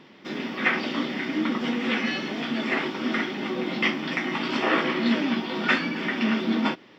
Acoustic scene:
park